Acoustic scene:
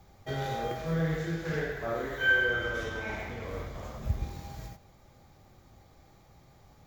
elevator